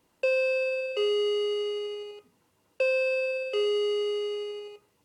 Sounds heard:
doorbell, door, domestic sounds and home sounds, alarm